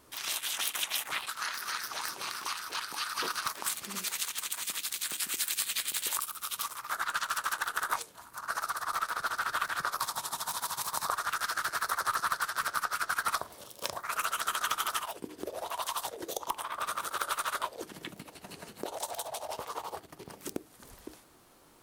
Tested out my new Zoom F8 with a Slate Digital ML-2 Cardiod Smallcondenser-Mic. I decided to record different sounds in my Bathroom. The Room is really small and not good sounding but in the end i really like the results. Cheers Julius